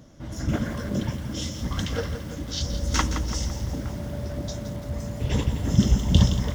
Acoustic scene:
bus